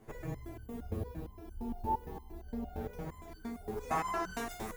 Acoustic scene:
elevator